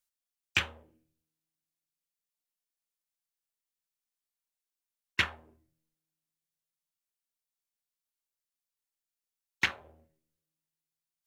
A mono recording of a glass fibre longbow being drawn and released a few times (without an arrow, dry firing).